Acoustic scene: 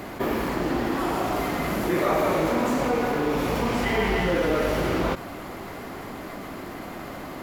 subway station